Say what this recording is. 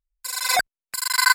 plain vintage digital counters in the 80s style.
scoring, computer, vintage